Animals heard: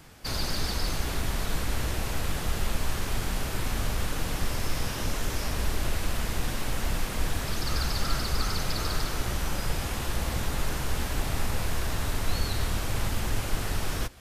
American Crow, Dark-eyed Junco, Eastern Wood pewee, Northern Parula